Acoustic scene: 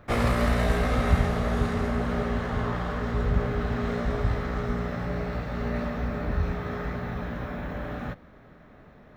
street